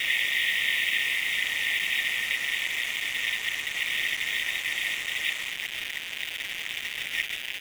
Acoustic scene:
residential area